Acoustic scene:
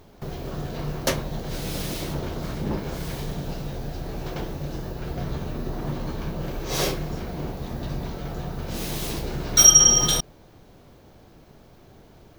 elevator